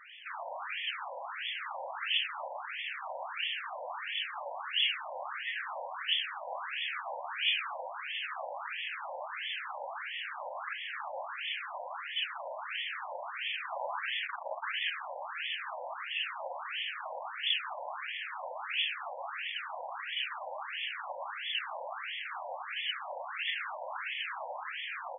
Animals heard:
Black-and-white Warbler, Black-throated Blue Warbler, Ovenbird, Red-eyed Vireo